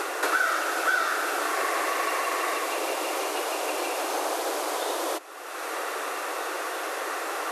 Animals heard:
American Crow, Northern Flicker, unidentified bird